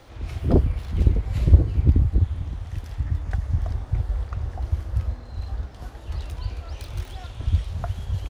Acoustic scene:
park